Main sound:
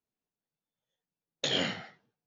cough